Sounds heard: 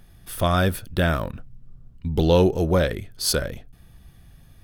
male speech and man speaking, speech, human voice